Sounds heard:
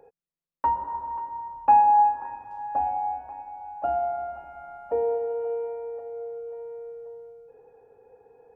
piano, keyboard (musical), musical instrument, music